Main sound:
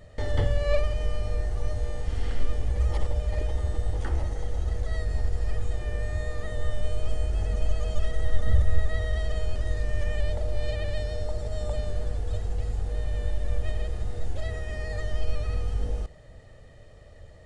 mosquito